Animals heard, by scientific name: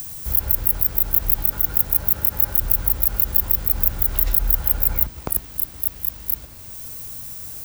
Decticus verrucivorus